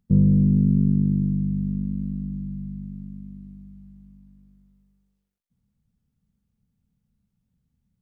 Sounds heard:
bass guitar, guitar, plucked string instrument, musical instrument, music